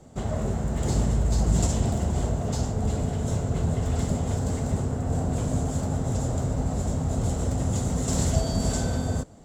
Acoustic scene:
bus